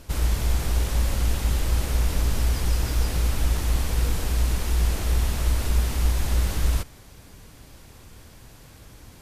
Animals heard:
Yellow-rumped Warbler